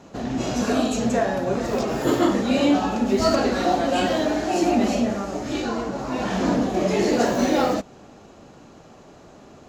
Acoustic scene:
crowded indoor